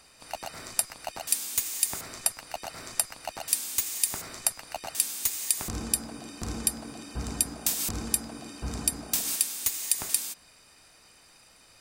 pd auto remix
Pure data patch.
This is a procedural remix of a track by drielnox.
data, pd, pure, remix